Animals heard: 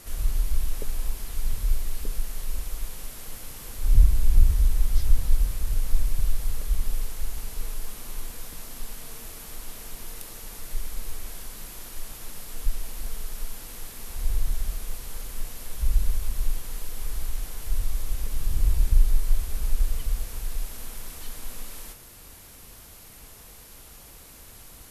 Hawaii Amakihi